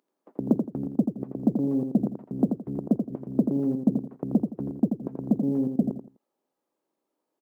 Drums loop Massive 120BPM-03
120bpm, drums, loop